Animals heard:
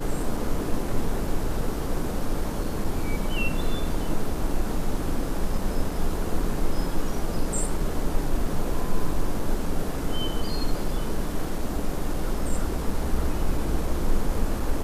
Hermit Thrush, White-throated Sparrow